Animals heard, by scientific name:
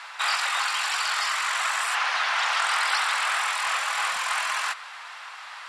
Tettigettalna josei